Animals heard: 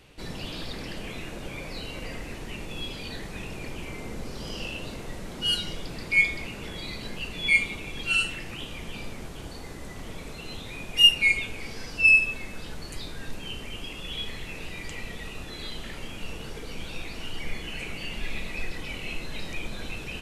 Apapane, Hawaii Amakihi, Iiwi, Red-billed Leiothrix